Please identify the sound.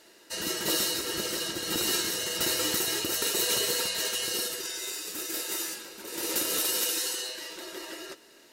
Sounds For Earthquakes - Shaking Hi-Hats
I'm shaking my hi-hat stand, the cymbals make noise. Recorded with Edirol R-1 & Sennheiser ME66.
collapse, collapsing, earth, earthquake, falling, hi-hat, hi-hats, iron, metal, metallic, motion, movement, moving, new-beat, noise, quake, rattle, rattling, rumble, rumbling, shake, shaked, shaking, shudder, stirred, stuff, stutter, suspense, waggle, zildjian